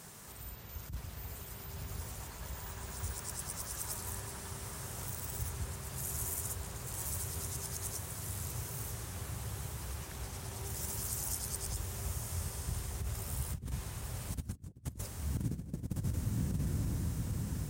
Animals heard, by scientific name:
Pseudochorthippus parallelus